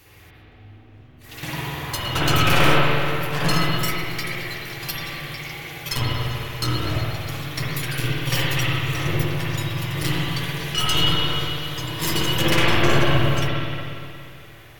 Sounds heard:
cutlery dishes, running water